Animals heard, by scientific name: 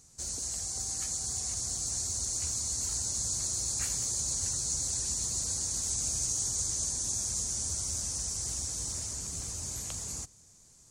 Neotibicen linnei